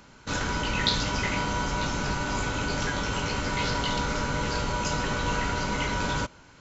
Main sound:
pump